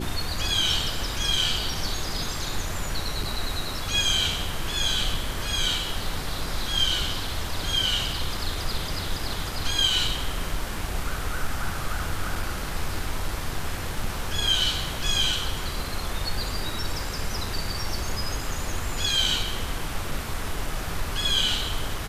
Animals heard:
American Crow, Blue Jay, Ovenbird, Winter Wren